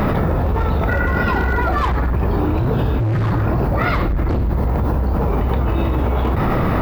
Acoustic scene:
residential area